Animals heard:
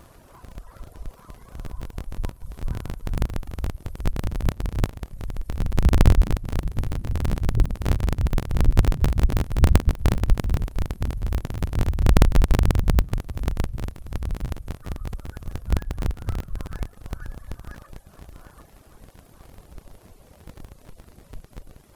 Canada Goose